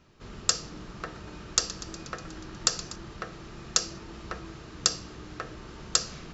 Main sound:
valve